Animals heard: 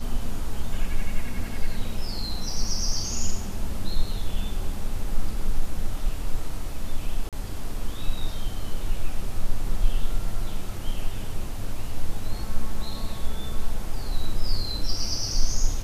Black-throated Blue Warbler, Eastern Wood pewee, Red-eyed Vireo, White-breasted Nuthatch